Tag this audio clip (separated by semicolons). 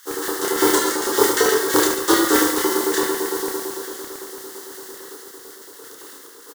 arpeggiation; Guitar; Nylon; strings